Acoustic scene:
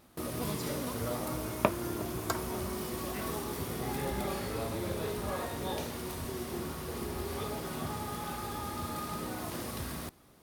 restaurant